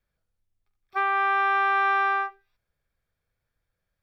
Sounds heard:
wind instrument and woodwind instrument, musical instrument, music